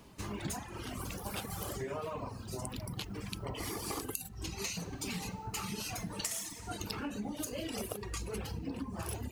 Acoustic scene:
restaurant